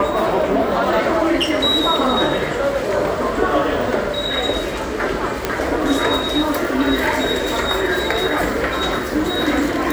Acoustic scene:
subway station